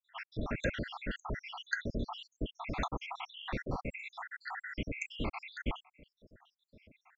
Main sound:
valve